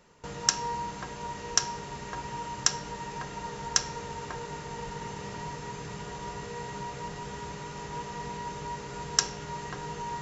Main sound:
valve